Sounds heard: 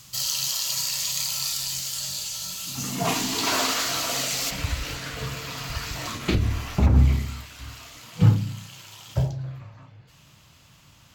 door open close, running water, toilet flushing